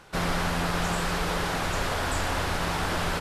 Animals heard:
Rufous-capped Warbler